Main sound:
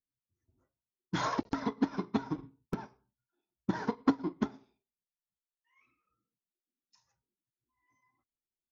laughter